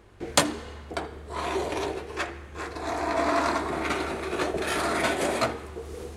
Scraping a metal bench with keys. A typical metal on metal sound.